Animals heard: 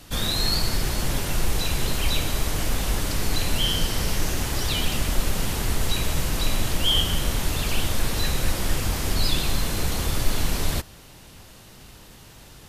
Black-throated Blue Warbler, Blue-headed Vireo, Eastern Wood pewee, Red-eyed Vireo, Veery